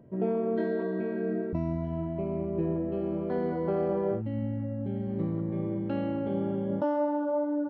STUDY IN B MINOR-SLO (FS)
Recorded with my Epi SG through the Focusrite interface and Walrus Slo pedal on dream setting. Edited with Reaper and thanks to Kenny Gioia for the tips. Thanks. :-)
SETTING, GUITAR, DREAM, SLO, PEDAL